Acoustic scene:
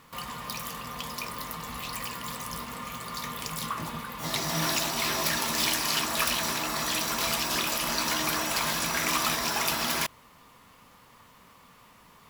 restroom